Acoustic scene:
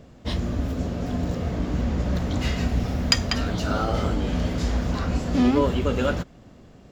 restaurant